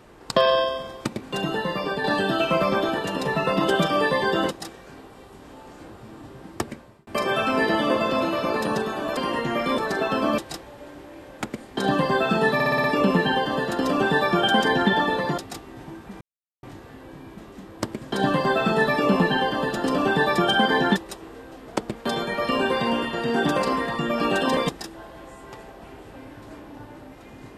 WOF slots5
Casino background noises, slot machine noises, clicking,